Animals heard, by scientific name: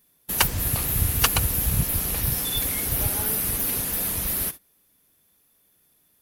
Yoyetta spectabilis